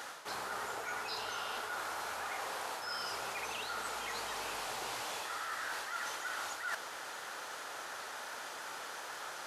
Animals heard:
American Crow, Gray Catbird, Red-winged Blackbird